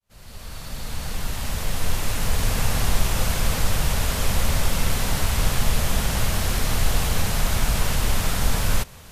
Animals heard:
Pine Warbler